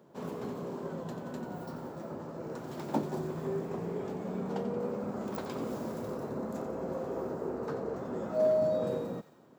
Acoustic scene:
bus